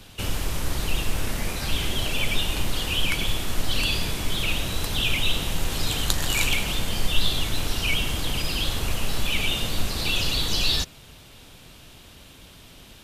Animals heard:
Eastern Wood pewee, Ovenbird, Red-eyed Vireo